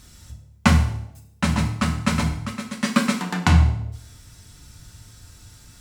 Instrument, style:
drum kit, jazz